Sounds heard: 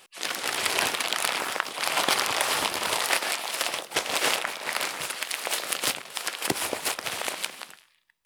crumpling and crinkling